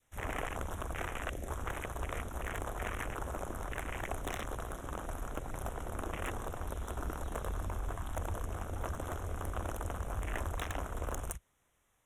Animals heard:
Common Yellowthroat